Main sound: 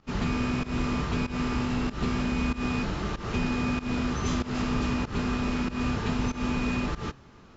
slide rail